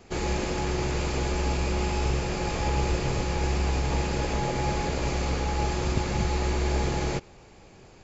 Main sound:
fan